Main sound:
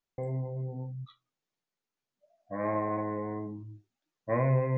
sneeze